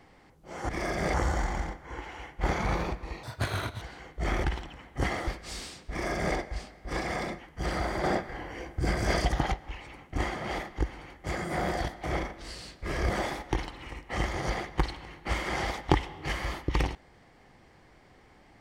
Creature Pant (Fast)
A faster growling pant for when the creature is chasing its terrified prey.
scary, growls, panting, creature, creepy, horror, creatures, beast, growl, pant, monster, beasts